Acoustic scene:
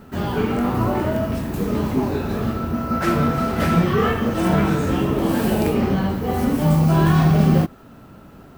cafe